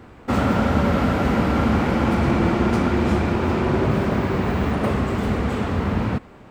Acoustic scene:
subway station